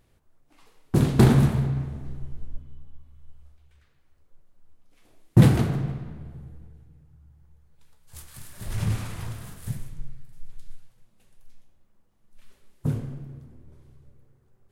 plastic garbage can kicks
Kicking a short garbage can with lid in stairwell, with a lid.
Recorded on a Zoom H4n, cleaned with iZoetopeRx.
field-recording, garbage-can, impact, kick, plastic, thud